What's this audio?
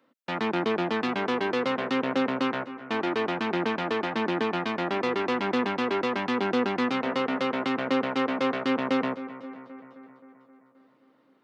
This was made by me as a level up sound effect. It can also be used for exciting moments or other important events in videos or video games. It has two tracks, one at a much faster tempo, and the second at a much slower tempo.
game, gaming, level, power, video, sifi, up, synth